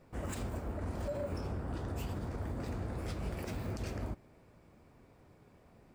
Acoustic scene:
residential area